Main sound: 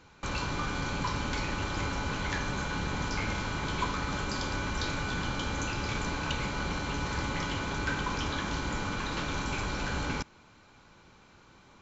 pump